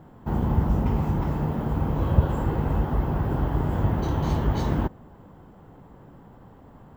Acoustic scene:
residential area